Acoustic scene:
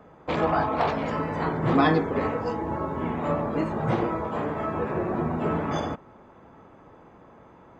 cafe